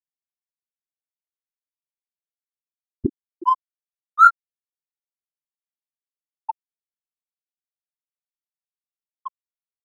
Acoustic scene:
park